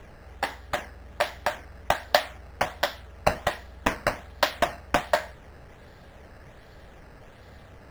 ducttapenoise two accelrando
The sound of two still packaged rolls of duct tape being hit together on the side of each roll. This sample is of a series
of beats, all of moderate pitch and has a fairly short decay. It is in
a kind of two pattern, similar to a dotted quarter note followed by an eigth note, with the dotted quarter accented. Through the series of beats there is a slight accelrando.
accelerando, rhythmic, tempo-change, percussive, rhythm, click, beat, duct-tape